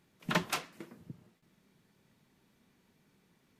Opening a heavy door (and bounding in)
Someone with urgent news to deliver GRABS the door, SLAMS it open and bounds into the room!